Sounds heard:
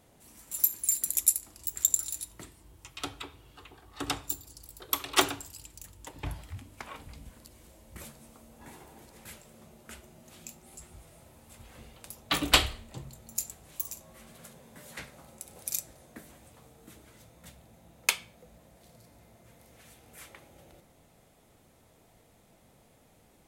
door open close, footsteps, keychain, light switch